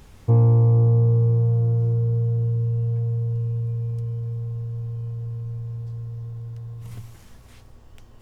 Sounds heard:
acoustic guitar, guitar, plucked string instrument, musical instrument, music